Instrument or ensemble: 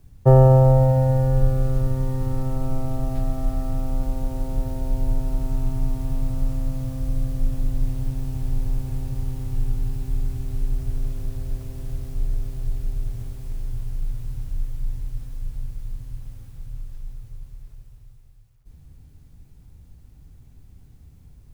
grand piano